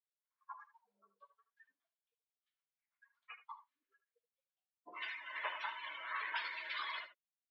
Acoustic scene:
restroom